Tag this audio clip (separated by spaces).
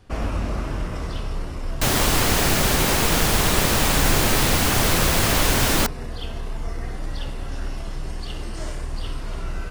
afternoon ambient cars city field-recording sparrows street trains urban